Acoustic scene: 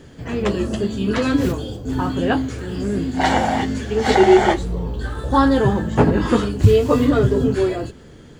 cafe